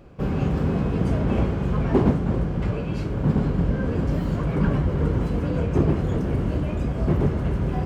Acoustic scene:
subway